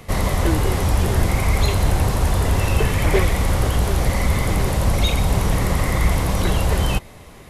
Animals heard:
American Robin, Wood Thrush